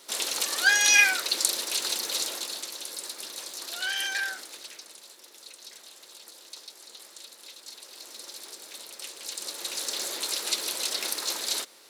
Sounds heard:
meow, cat, domestic animals and pets, animal